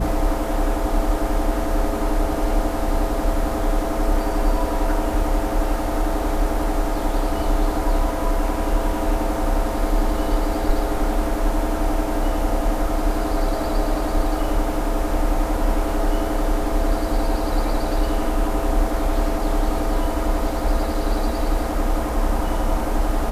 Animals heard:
Black-throated Green Warbler, Common Yellowthroat, Pine Warbler